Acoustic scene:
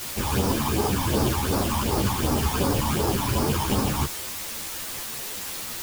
park